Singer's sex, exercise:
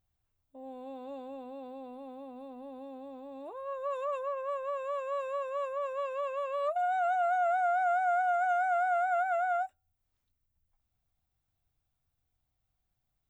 female, long tones